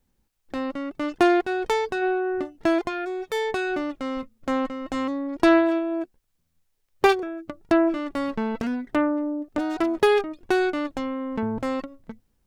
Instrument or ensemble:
acoustic guitar